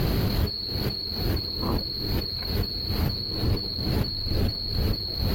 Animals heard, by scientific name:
Gryllus bimaculatus